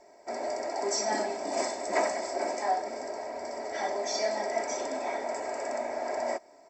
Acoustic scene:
bus